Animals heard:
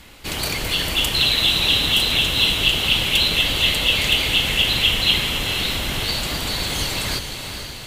Gray Apalis